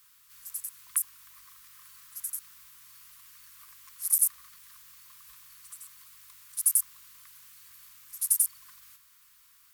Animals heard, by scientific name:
Pholidoptera fallax